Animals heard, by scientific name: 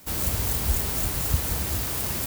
Chorthippus apricarius